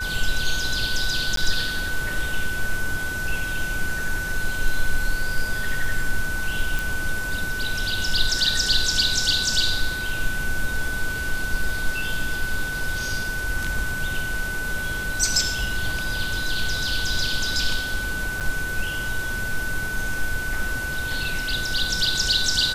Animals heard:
American Robin, Black-throated Blue Warbler, Ovenbird, Red-eyed Vireo, Wood Thrush